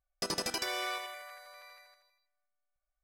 This sound is most likely to play when you are awarded an extra fighter when playing Galaga Arrangement Resurrection. Created using OpenMPT 1.25.04.00
galaga, games